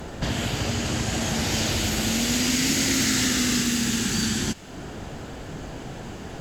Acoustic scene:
residential area